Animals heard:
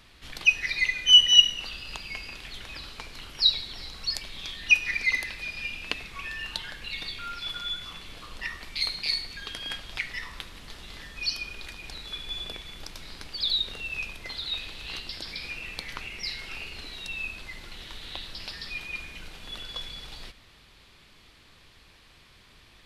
Apapane, Hawaii Akepa, Hawaii Amakihi, Iiwi, Red-billed Leiothrix, Warbling White-eye